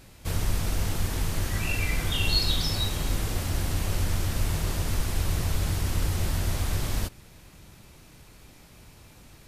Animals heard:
Ovenbird, Swainson's Thrush